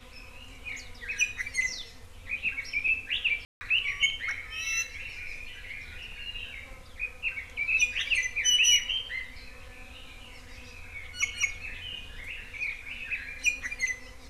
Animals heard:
Iiwi, Red-billed Leiothrix